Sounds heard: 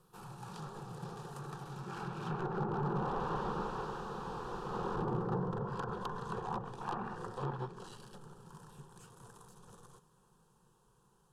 skateboard, vehicle